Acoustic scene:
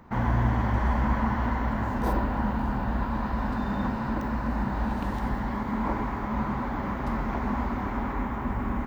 residential area